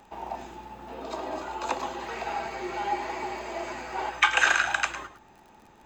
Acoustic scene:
cafe